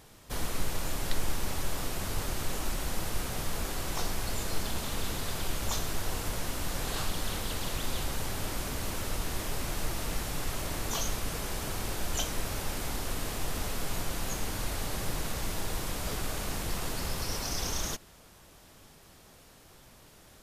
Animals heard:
Northern Parula, Northern Waterthrush